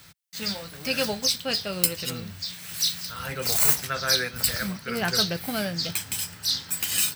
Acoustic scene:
restaurant